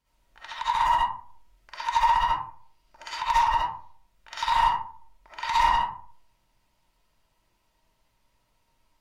bangkok frog
sound of a wooden frog that makes a kind of frog-like noises when you
rub it with a stick. (mono recording)You can buy your own in the
streets or at the markets in Bangkok.
frog, toy, wood